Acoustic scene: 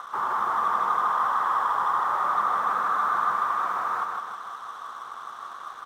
car